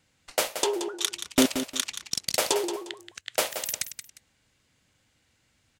AbstractBeatsFull 120bpm02 LoopCache AbstractPercussion
Abstract Percussion Loop made from field recorded found sounds